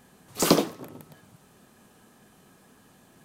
So, I took three mono recordings outdoors with my iPhone with Voice Memos, and made it a stereo recording in Audacity. Made the first to the right, the second to the left, and the third in mono. Sounds like three archers shooting at the same time. My iPhone was very close to the target. (probably right behind it)
archers, archery, arrow, bow, bow-and-arrow, impact, outdoors, shoot, shot, sports, stereo, weapon